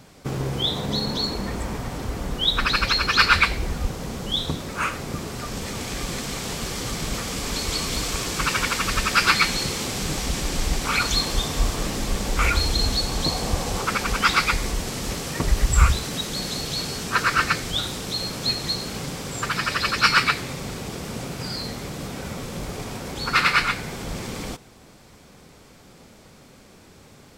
Two magpies calling to each other. Some other birds in background. Also some wind in trees. Recorded with a Zoom H2.
bird, birds, field-recording, forest, leaves, magpie, magpies, morning, norway, trees, wind